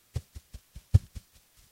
pull beat2
a set of samples created using one household item, in this case, bubblewrap. The samples were then used in a composition for the "bram dare 2"
it beats watching telly.........
dare2, bubblewrap